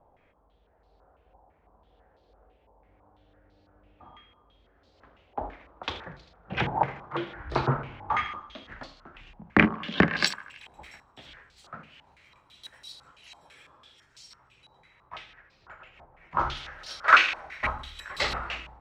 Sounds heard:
bell ringing, door open close, footsteps, keychain, wardrobe drawer open close